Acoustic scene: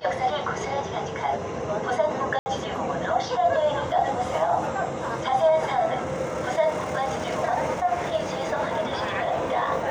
subway